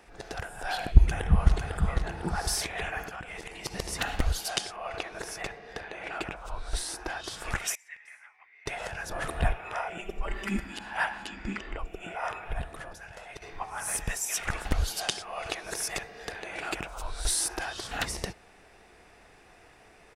Demonic voice 002
Quick reverse reverb on a few layers of Swedish lines i was doing for a roleplay game. Enjoy.
anxious, phantom, Gothic, spooky, dramatic, nightmare, scary, bogey, hell, haunted